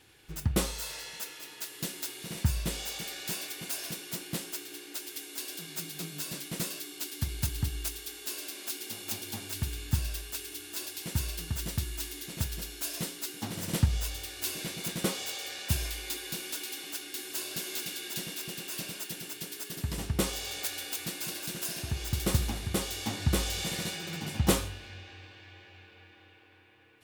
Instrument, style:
drum kit, jazz